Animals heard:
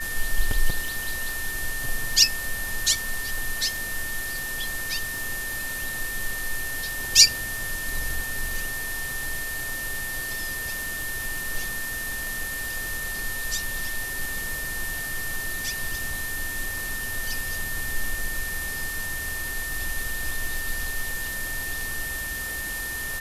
Hawaii Amakihi, House Finch